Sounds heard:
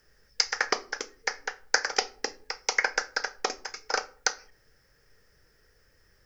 clapping, hands